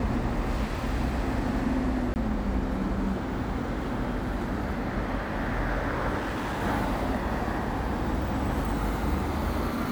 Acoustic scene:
street